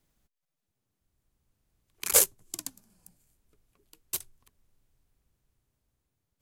plastic tape
Peeling several centimetres of Sellotape branded sticky back plastic off a roll.
Olympus LS-5, built-in mic capsules, no filtering.
backed, noise, office, paper, plastic, roll, sellotape, sticky, tape